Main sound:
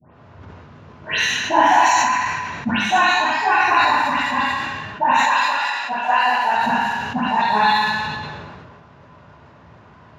laughter